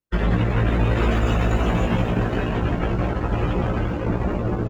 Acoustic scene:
street